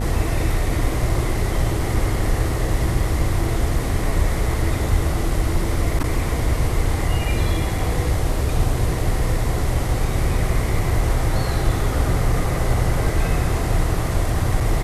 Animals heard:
Wood Thrush